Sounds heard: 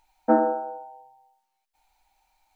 snare drum, drum, percussion, musical instrument, music